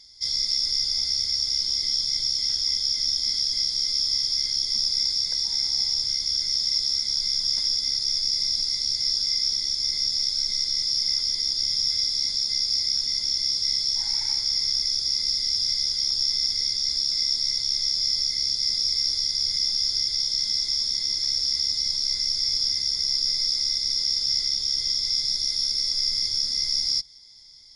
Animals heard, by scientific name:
Boana albopunctata